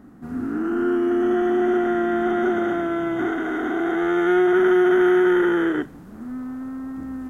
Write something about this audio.
Ilves murisee ja mouruaa / One or two lynxes growling
Pari ilvestä murisee ja mouruaa. Taustalla kaukaista liikennettä.
Paikka/Place: Suomi / Finland / Ähtäri
Aika/Date: 18.03.1993
Field-Recording, Suomi, Wildlife, Finnish-Broadcasting-Company, Finland, Yle, Wild-Animals, Yleisradio, Animals, Lynx, Soundfx, Tehosteet